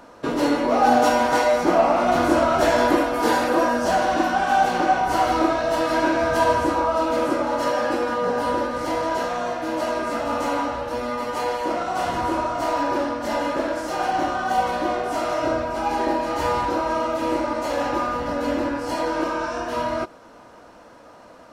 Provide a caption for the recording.
Istanbul musician in transition
Record the street musican at the transition near pier
field-recording, streetmusican, city, Istanbul